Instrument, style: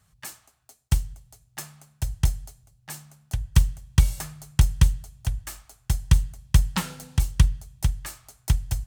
drum kit, rock